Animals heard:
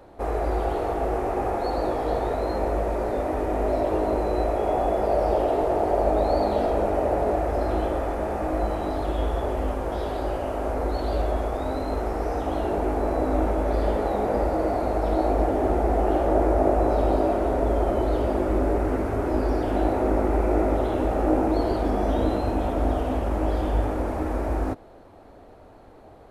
Black-capped Chickadee, Eastern Wood-Pewee, Red-eyed Vireo